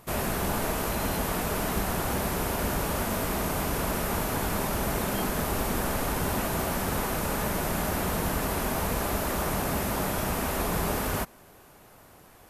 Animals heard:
White-crowned Sparrow